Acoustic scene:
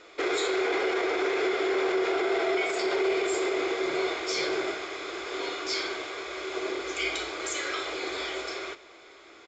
subway